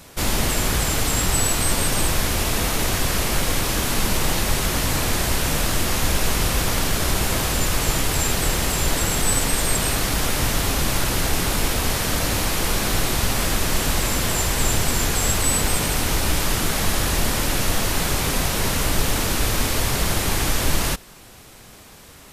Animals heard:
Golden-crowned Kinglet